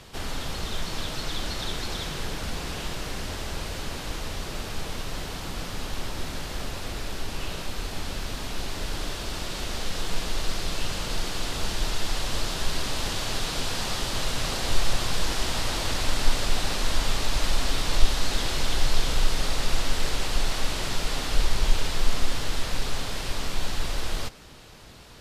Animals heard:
Ovenbird, Red-eyed Vireo